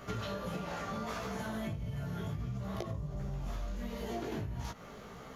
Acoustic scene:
cafe